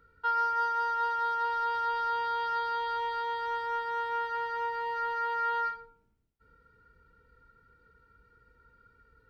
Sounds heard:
wind instrument and woodwind instrument, musical instrument, music